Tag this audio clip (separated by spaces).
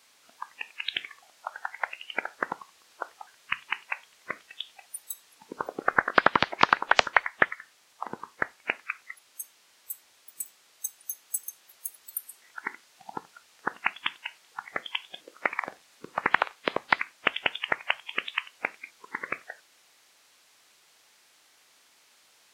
Bats Parkland-Walk Wildlife